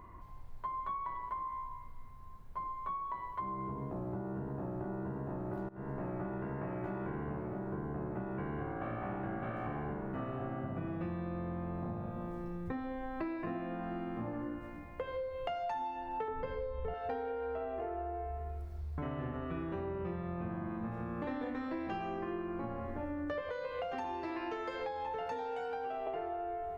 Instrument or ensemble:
solo piano